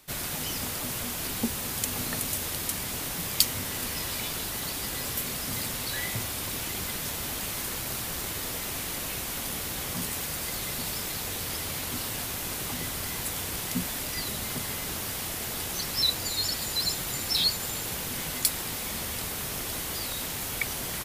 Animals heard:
Meyer's Parrot